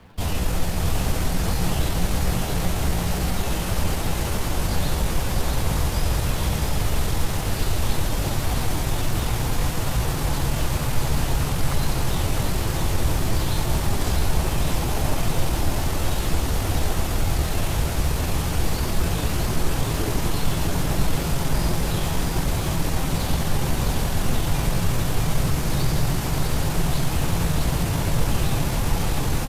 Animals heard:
Red-eyed Vireo